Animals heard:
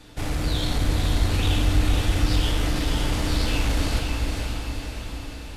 Red-eyed Vireo